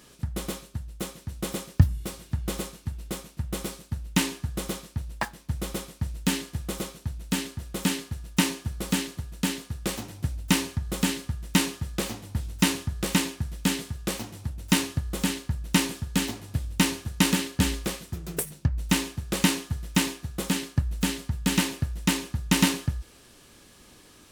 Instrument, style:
drum kit, country